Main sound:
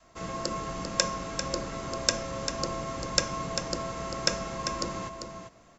valve